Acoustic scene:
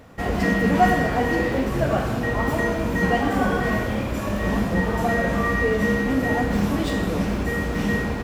cafe